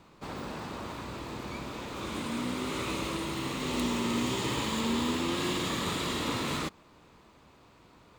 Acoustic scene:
street